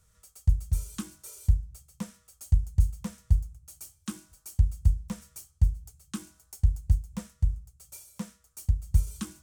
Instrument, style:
drum kit, funk